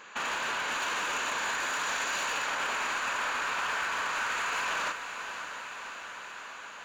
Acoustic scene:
street